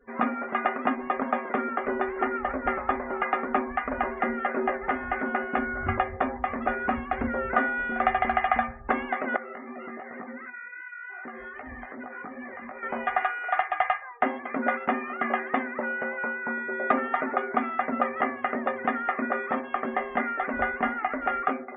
Zoom h1.
September 2019.
Tashkent (Uzbekistan).
National traditional music.
Kazakhstan, asia, Tashkent, music, Iran, Tajikistan, surnai, Kernei, ethnic, trumpet, Middle, Uzbekistan, national, Karnay